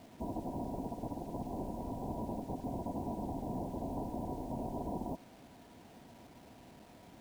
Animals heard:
Black-throated Green Warbler